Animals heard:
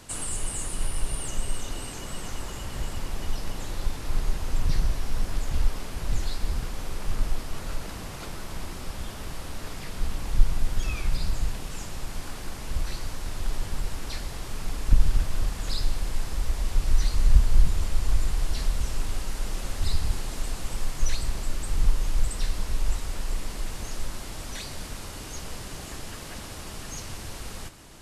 Black-headed Saltator, Brown Jay, White-eared Ground-Sparrow